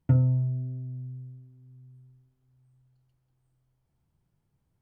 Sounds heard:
bowed string instrument, musical instrument, music